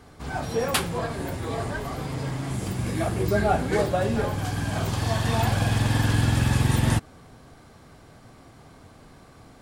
Bar de Seu André a noite - Bar do Seu André at night
Homens conversam, dão risadas e jogam dominó, enquanto carros passam buzinando e pessoas conversando.
Gravador por: Bruna Maria
Equipamento: Tascam DR 40
Data: 24/Mar/2015
Hora: 19h38
Men talk, laugh and play dominoes, while cars pass honking and people talking.
Recorded by: Bruna Maria
Equipment: Tascam DR 40
Date: Mar/24 /2015
Time: 7:38 p.m.
bar, carros, cars, conversas, conversations, field-recording, homens, men, moto, motorcycle, people, pessoas